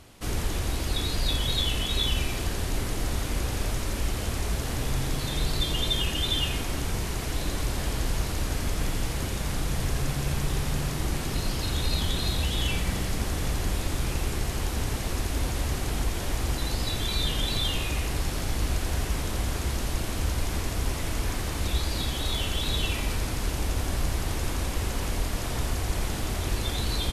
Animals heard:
Veery